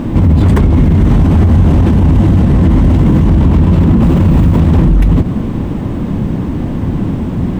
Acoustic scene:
car